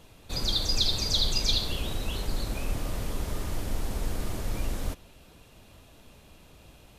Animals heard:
American Robin, Ovenbird, Purple Finch